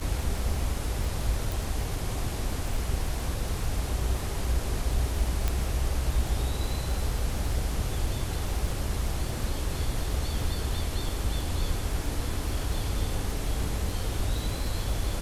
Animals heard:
American Goldfinch, Eastern Wood-Pewee